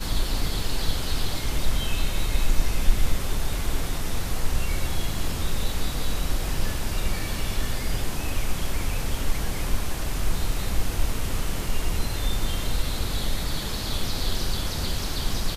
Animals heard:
Black-capped Chickadee, Hermit Thrush, Ovenbird, Rose-breasted Grosbeak, Wood Thrush